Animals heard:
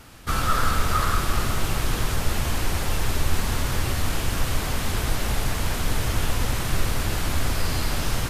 American Crow, Black-throated Blue Warbler